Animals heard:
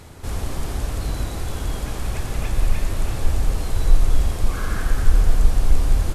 Black-capped Chickadee, Red-bellied Woodpecker, unidentified bird